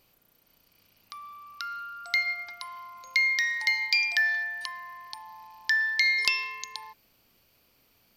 creepy music box
I used Audacity to record this sound with no editing. I used Turtle Beaches x12 to record. The sound was from an old antique wind-up toy mechanism (Music box) that was made in Japan. I covered the metal with my finger to change tone of the song. The song played on the music box was called "Close To You". reminds me The Simpsons Movie.